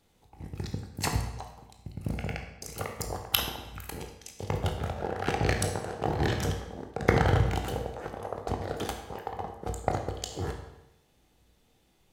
Wet InBathWithBalloon
This is part of the Wet Sticky Bubbly sound pack. The sounds all have a noticeable wet component, from clear and bubbly to dark and sticky. Listen, download and slice it to isolate the proper sound snippet for your project.